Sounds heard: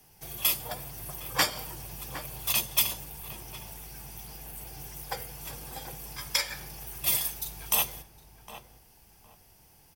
cutlery dishes, running water